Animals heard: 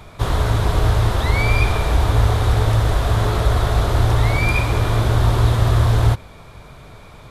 Great Crested Flycatcher